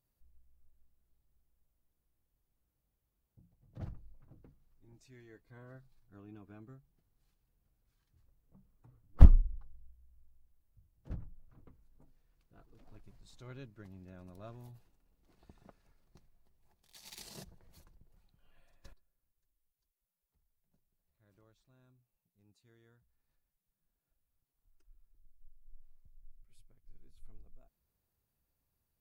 PVO INT CAR doors windows X
Please note to engage END FIRE in decode (the mic was pointed for on Z axis and not compensated for during record). Interior backseat POV. honda civic 2006. alternating opening and shutting doors and windows.
auto, car, door, interior